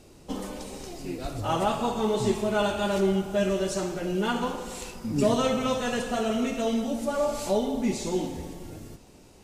cave.large.hall
guide speaking to tourists inside a large cave hall. Echoes. Some murmuring in the backgroud /guia hablando a turistas en una sala grande de la cueva de Aracena. Ecos. Fondo con algunos murmullos.